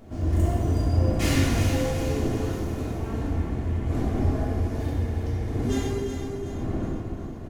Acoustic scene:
bus